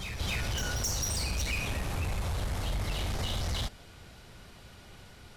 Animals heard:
Gray Catbird, Ovenbird